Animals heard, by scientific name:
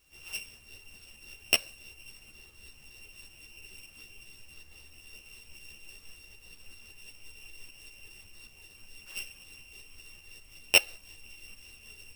Dendropsophus minutus, Pithecopus azureus